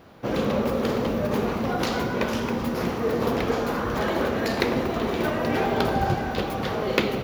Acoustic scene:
subway station